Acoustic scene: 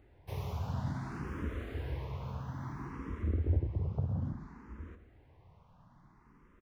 street